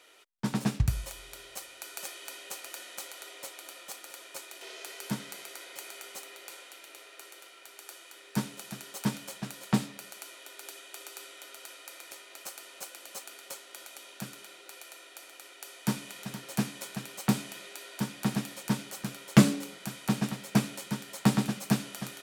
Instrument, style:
drum kit, jazz